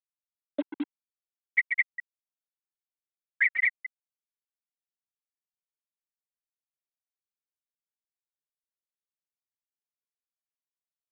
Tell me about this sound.
20060425.dehesa.ambiance
ambiance in an open, savannah-like oak woodland (Spanish Dehesa) during spring. Lots of insects and birds (stork, kite, beeaters, etc), and of course an airplane. Recorded near Dehesa de Abajo, Puebla del Río, Sevilla. Sennheiser ME62 > iRiver H120 / ambiente de una dehesa en primavera.